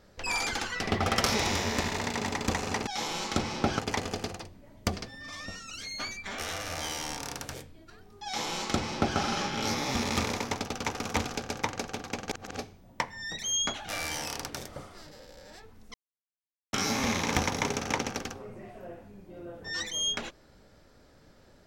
wood door closet or spring screen door open close creak slow ship hull list +bg voices
close, closet, creak, door, hull, list, open, or, screen, ship, slow, spring, wood